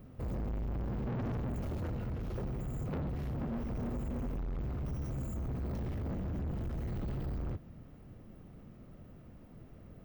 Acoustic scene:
bus